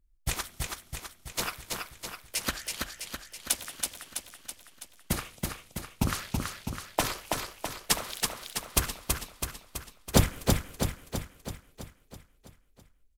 Footsteps Mountain Boots Mud Mono
Footsteps sequence on Mud - Mountain Boots - Walk (x5) // Run (x5) // Land (x3).
Gear : Tascam DR-05
moutainboots, dr05, foot, recording, boots, field, mud, landing, step, feet, tascam, walking, run, footstep, running, mountain, walk, foley, steps, land, footsteps